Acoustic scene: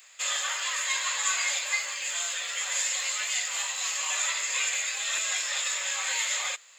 crowded indoor